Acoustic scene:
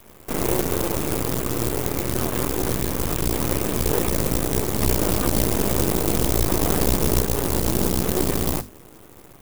subway